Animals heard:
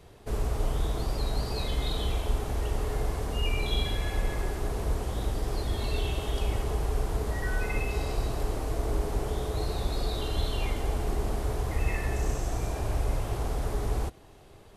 Veery, Wood Thrush